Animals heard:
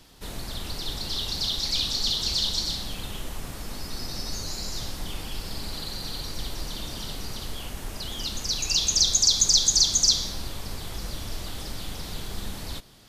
Chestnut-sided Warbler, Ovenbird, Pine Warbler, Scarlet Tanager